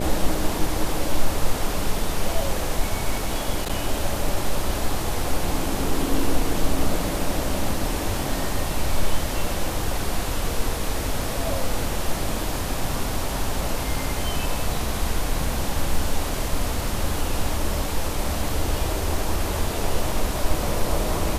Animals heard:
Hermit Thrush